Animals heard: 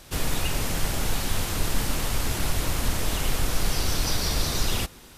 Chestnut-sided Warbler